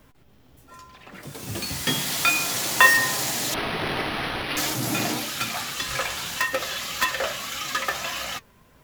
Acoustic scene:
kitchen